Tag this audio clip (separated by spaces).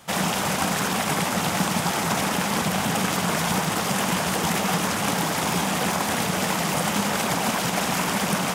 Stream River Creek Background Waterfall Splash Flow Dam Nature Water Ambience Mortar